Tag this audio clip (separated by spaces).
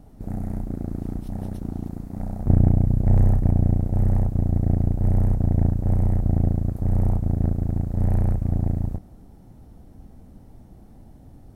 miaow purring stereo